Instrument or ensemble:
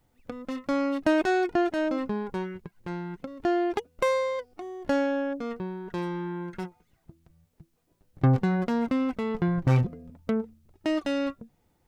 acoustic guitar